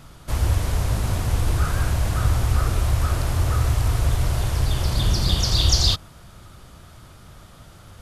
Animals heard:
American Crow, Ovenbird